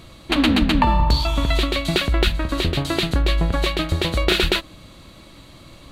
The never resting city...
Made with Roland V-drums and microKorg, recorded with WavePad